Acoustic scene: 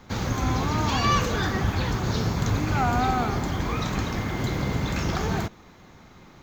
park